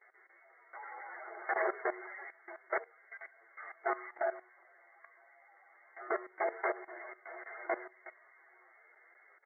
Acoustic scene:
kitchen